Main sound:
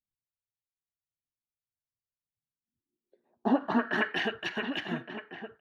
cough